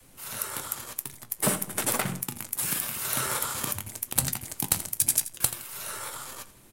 Soundscape EBG Group3
Escola-Basica-Gualtar, Portugal, Soundscapes